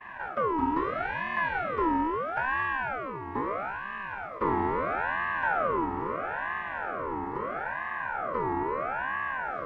Piano pling
someone who tries to play some tunes. Recorded with ZoomH6.
film, intro, music, outro, piano, short, tune